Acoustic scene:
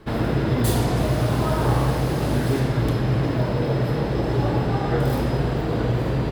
subway station